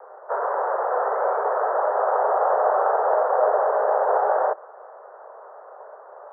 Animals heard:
Blackburnian Warbler, Hermit Thrush